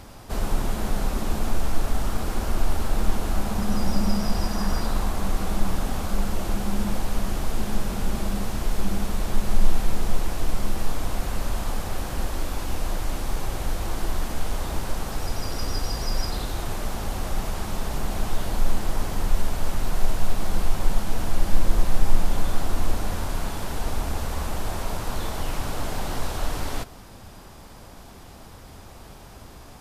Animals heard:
Blue-headed Vireo, Yellow-rumped Warbler